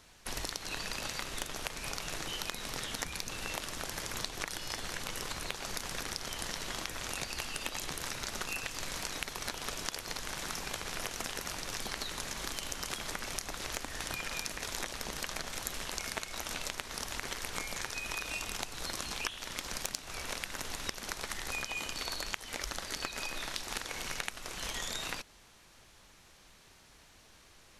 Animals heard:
Apapane, Iiwi, Red-billed Leiothrix